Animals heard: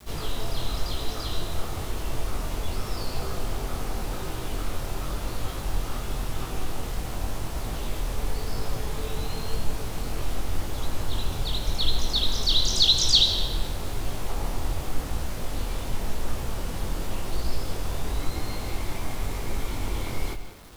Eastern Wood pewee, Northern Flicker, Ovenbird